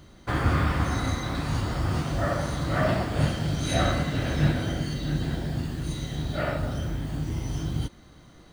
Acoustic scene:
street